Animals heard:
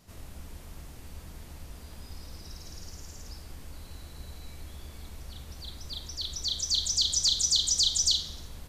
Northern Parula, Ovenbird, Winter Wren